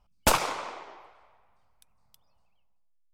22 magnum pistol shot
A 22 magnum pistol being fired.
22-magnum, firing, gun, gunshot, handgun, pistol, shooting, shot, sidearm, weapon